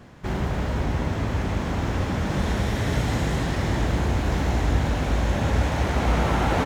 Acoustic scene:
street